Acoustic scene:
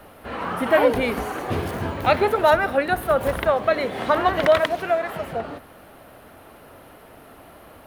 crowded indoor